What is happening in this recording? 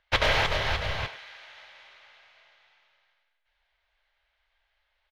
STM1 Uprising 5
Over processed bass hit. Five distinctive hits. Delay. Fades with soft metal sound.
bass, metallic, delay